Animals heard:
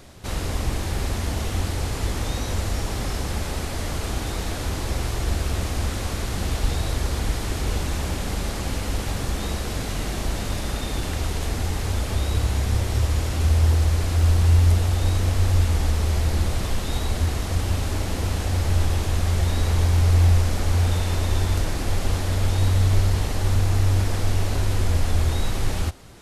Eastern Wood-Pewee